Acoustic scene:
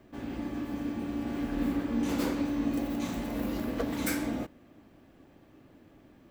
cafe